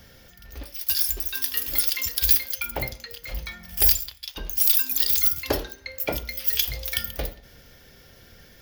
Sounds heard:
footsteps, keychain, phone ringing